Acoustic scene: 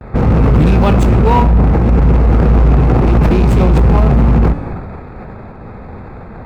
subway